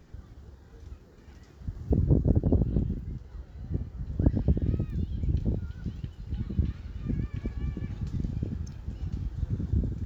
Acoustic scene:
residential area